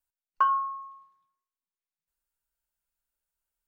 talempong pacik 03
Traditional musical instrument from West Sumatra, a small kettle gong played by hitting the boss in its centre
gong, indonesia, minang, pacik